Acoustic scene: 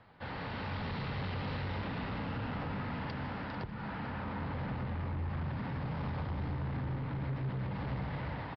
residential area